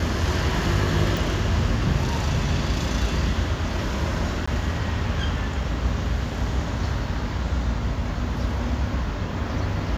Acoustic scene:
residential area